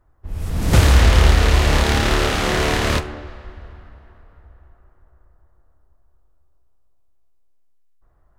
Cinematic Rise-and-Hit 01
Cinematic Rise-and-Hit sound.